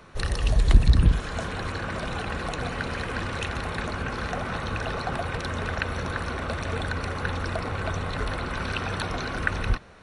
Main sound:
bicycle